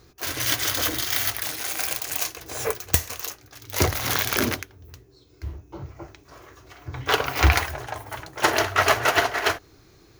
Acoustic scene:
kitchen